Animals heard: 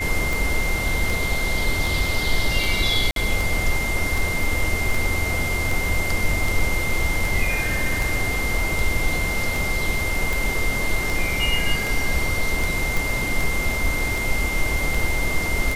Ovenbird, Wood Thrush